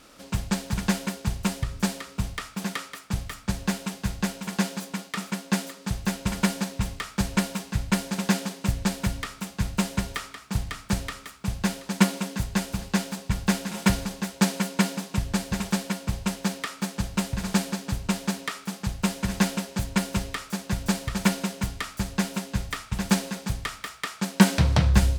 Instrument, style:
drum kit, latin